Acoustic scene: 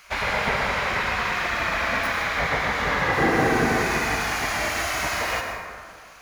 subway station